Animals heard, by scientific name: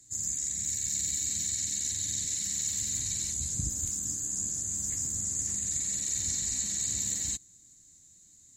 Psaltoda harrisii